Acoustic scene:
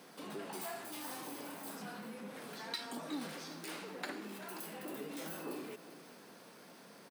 crowded indoor